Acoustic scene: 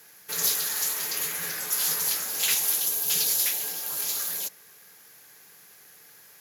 restroom